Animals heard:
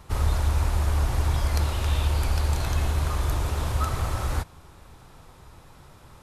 Canada Goose, Red-winged Blackbird